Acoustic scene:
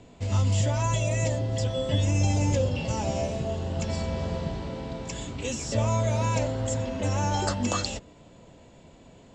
car